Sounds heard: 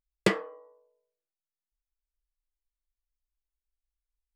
snare drum, drum, percussion, musical instrument, music